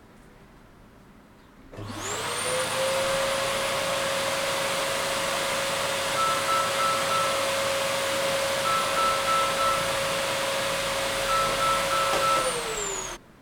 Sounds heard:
phone ringing, vacuum cleaner